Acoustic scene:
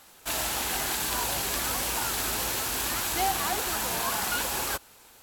park